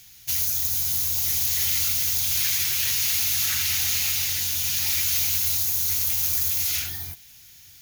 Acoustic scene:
restroom